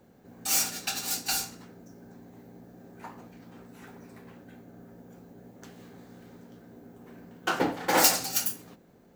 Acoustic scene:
kitchen